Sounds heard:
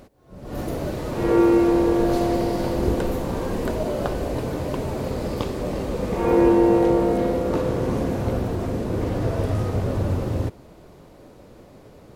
church bell, bell